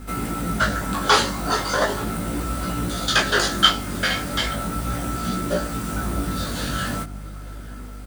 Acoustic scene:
kitchen